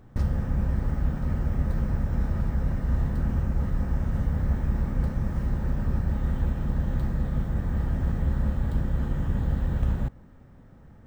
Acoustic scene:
car